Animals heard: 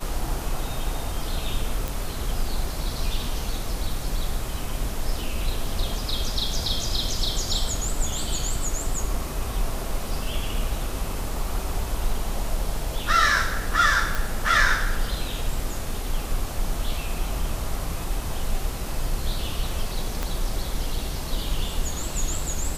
American Crow, Black-and-white Warbler, Black-capped Chickadee, Ovenbird, Red-eyed Vireo